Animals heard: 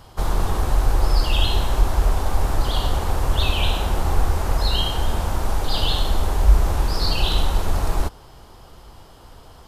Red-eyed Vireo